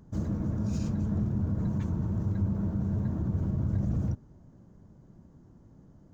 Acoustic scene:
car